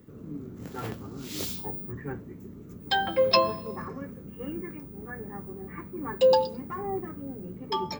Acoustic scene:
car